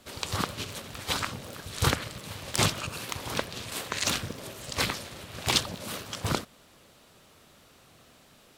Boots walking through short grass. Heavy rain the previous day had created a large amount of mud which can also be heard in this recording. Should be enough space in between each step to be effectively cut up for Foley work.
Recorded with a NTG2 mono shotgun microphone into a R05 recorder.